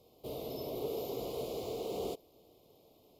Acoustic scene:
subway